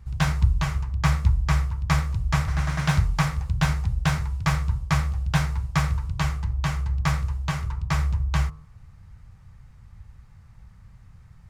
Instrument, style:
drum kit, punk